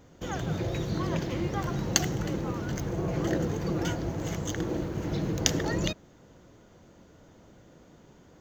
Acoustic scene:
park